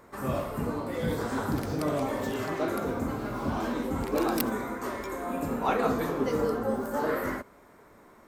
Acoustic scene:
crowded indoor